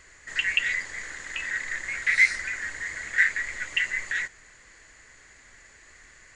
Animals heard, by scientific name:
Sphaenorhynchus surdus